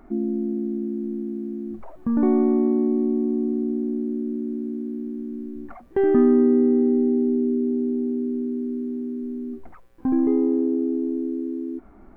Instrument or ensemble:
electric guitar